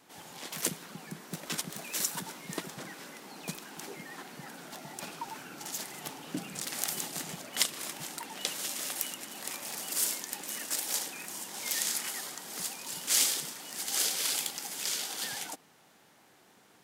Girafe-En train de manger+amb oiseaux
A giraffe which is eating in Tanzania recorded on DAT (Tascam DAP-1) with a Sennheiser ME66 by G de Courtivron.
africa, eating, giraffe